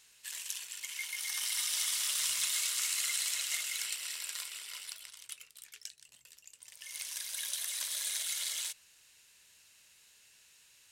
rainstick in studio
instrument, rain, rainstick